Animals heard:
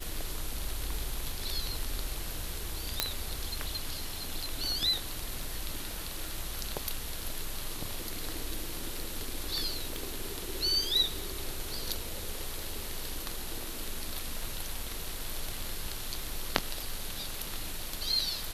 Hawaii Amakihi